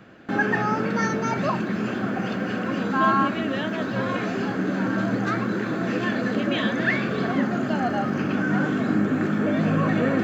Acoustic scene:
residential area